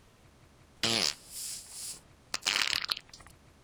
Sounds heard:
fart